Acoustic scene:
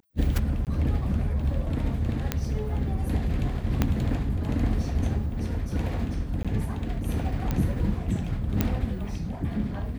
bus